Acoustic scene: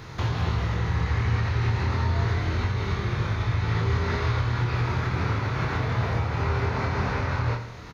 street